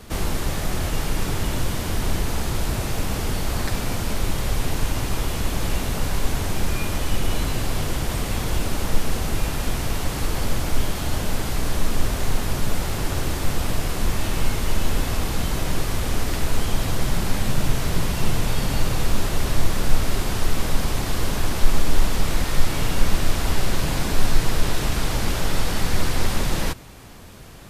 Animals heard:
Hermit Thrush